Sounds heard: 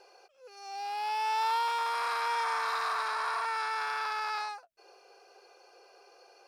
screaming, yell, human voice, shout